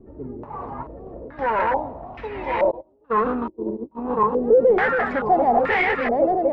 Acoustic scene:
park